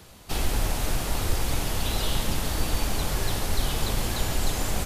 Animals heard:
Blackburnian Warbler, Ovenbird, Red-eyed Vireo